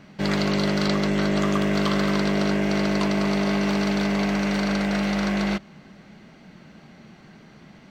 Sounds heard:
coffee machine